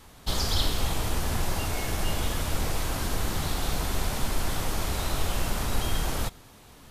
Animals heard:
Ovenbird, Red-eyed Vireo